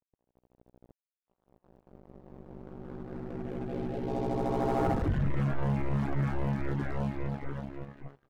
movie logon
This is a short motif typical of the sound heard at
the beginning of any movie when the movie studio's
logo is shown. Made with Audacity's pluck rendering.
cinema, dramatic, logo, movie